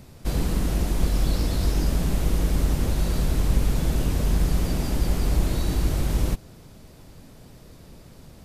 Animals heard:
Hermit Thrush, Magnolia Warbler, Yellow-rumped Warbler